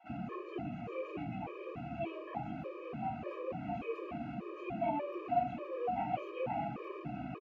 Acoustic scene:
subway